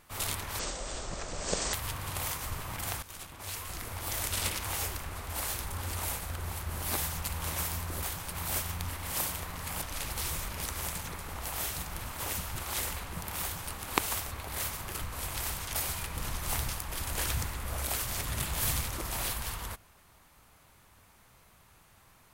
walking through high grass short
walking with a plastic bag through high grass. on the right side is some traffic going.